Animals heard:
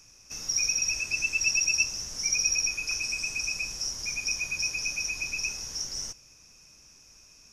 White-throated Toucan